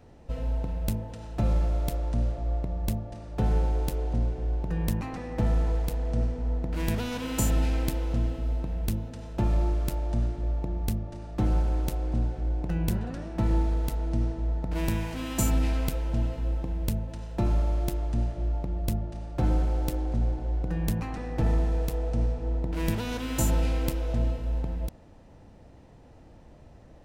cool swing.
Synths:Ableton live,reason,kontakt.
Sounds download: